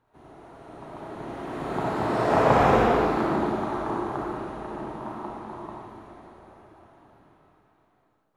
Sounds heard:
car passing by, engine, car, motor vehicle (road), vehicle